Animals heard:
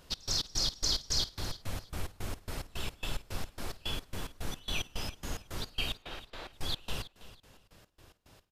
Black-throated Green Warbler, Ovenbird, Red-eyed Vireo